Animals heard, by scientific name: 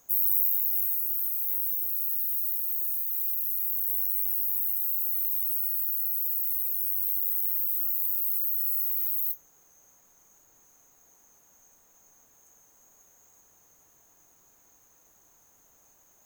Ruspolia nitidula